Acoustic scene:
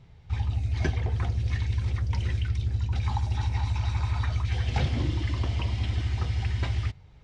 kitchen